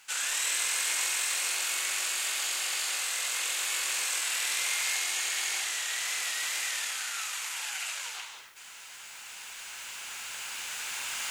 noise of a fairly old electric jigsaw of the brand Bosch / ruido de una sierra de calar vieja marca Bosch
machine, motor